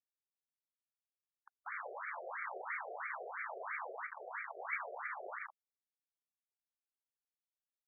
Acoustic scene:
restroom